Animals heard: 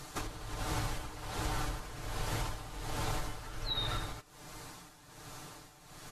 American Crow, Red-winged Blackbird, Yellow Warbler